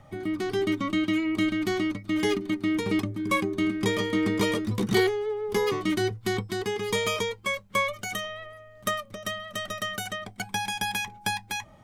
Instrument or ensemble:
acoustic guitar